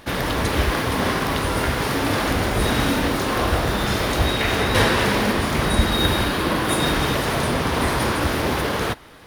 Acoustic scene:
subway station